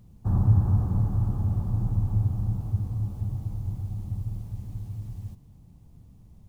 sci-fi dark pad
Guitar being routed through multiple chains of fx.
Pitchshifters, delays, reverbs and compression.
atmospheres, effect, experimental, pad, scary